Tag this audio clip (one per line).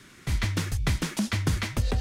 drums
hip-hop